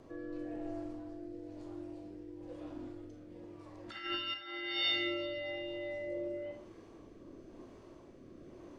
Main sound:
bell